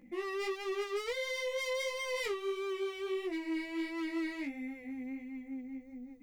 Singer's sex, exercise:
male, arpeggios